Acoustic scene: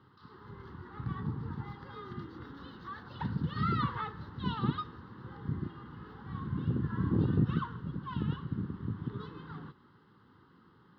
park